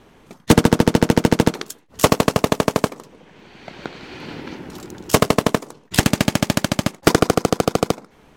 Gunfire of different machine guns, rifles, grenade launchers and arms at different perspectives.
battle, gunfire, warfare, weapons, machine, fire, weaponized, ammunition, war, shot, shooting, weapon, gunman, military, gun, mg, ammo, gunnery, firefight, gunmen